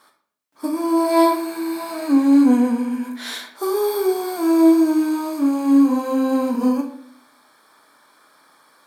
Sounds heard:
female singing, singing, human voice